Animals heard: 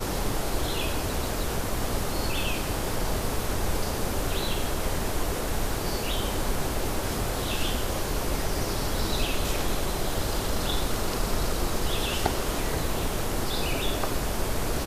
Chestnut-sided Warbler, Red-eyed Vireo